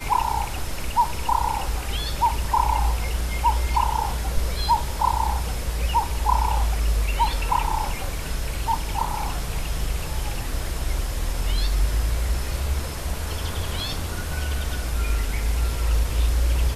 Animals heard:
Gray-backed Camaroptera, Sulphur-breasted Bushshrike